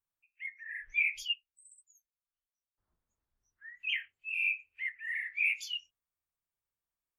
common blackbird 35 songs
Blackbird spring song, H4 recording, denoising with audacity.
Silence between each song, you will find the complete sf2 here:
birdsong, blackbird, H4, nature